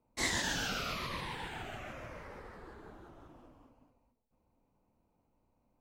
Engine stop 04
Stretch factors: 1,1
Time resolution (seconds): 0,05
electric-engine, house, diesel-engine, vacuum-cleaner, electronic, machine, technical-sound